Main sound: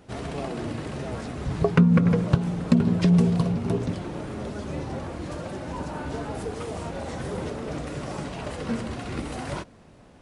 sewing machine